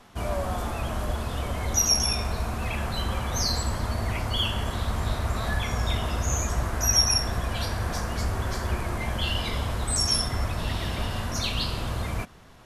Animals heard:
Gray Catbird, Red-winged Blackbird